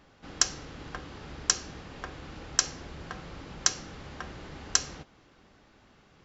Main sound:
valve